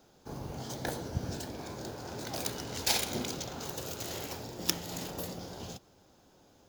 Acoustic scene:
residential area